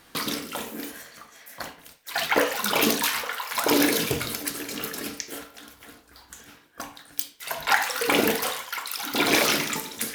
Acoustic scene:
restroom